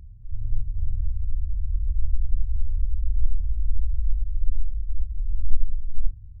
Low bassy rumble
A low bass rumble I made in Audacity